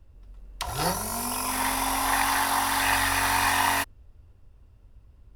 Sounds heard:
domestic sounds and home sounds